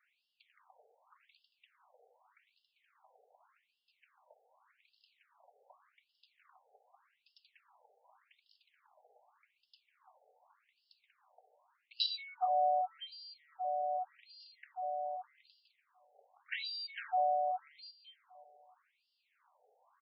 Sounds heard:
bell ringing, keyboard typing